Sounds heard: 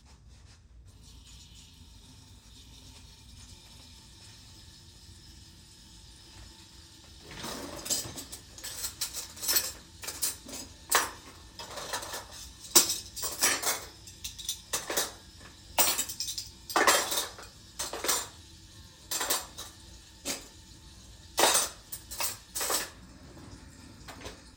cutlery dishes, footsteps, running water, wardrobe drawer open close